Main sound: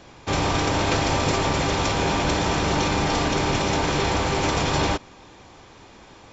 pump